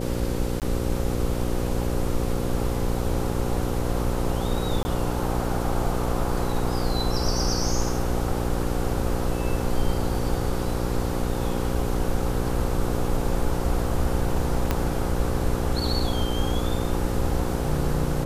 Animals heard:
Black-throated Blue Warbler, Black-throated Green Warbler, Blue Jay, Eastern Wood pewee, Hermit Thrush